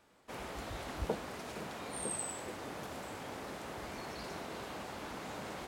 Forest atmosphere with birds in the background
This sound recording i made during a little walk in the forest
ambiance, ambient, Forest